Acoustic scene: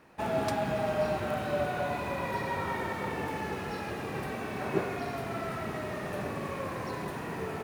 subway station